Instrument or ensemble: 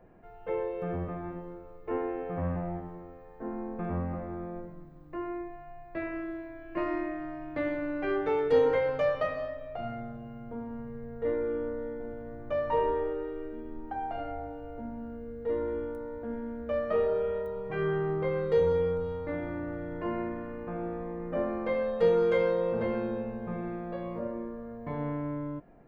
solo piano